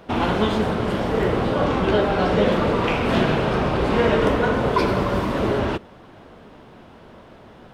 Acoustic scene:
crowded indoor